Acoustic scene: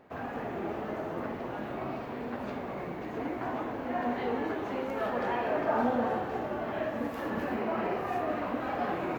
crowded indoor